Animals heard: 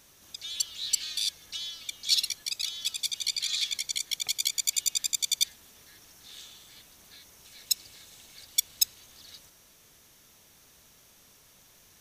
Long-toed Lapwing